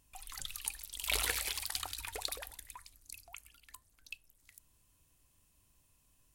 Squeezing sponge into bucket of water
Squeezing a sponge into a plastic bucket water. Recorded with a Zoom H4n